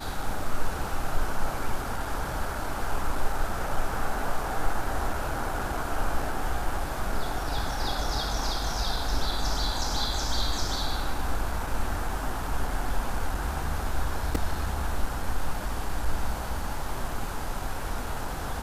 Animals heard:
Ovenbird